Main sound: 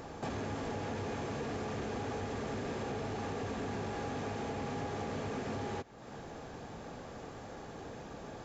fan